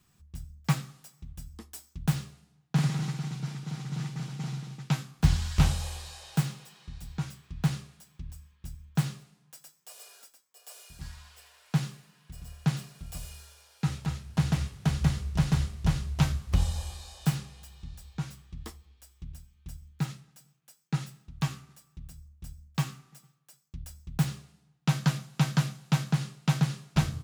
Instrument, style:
drum kit, rock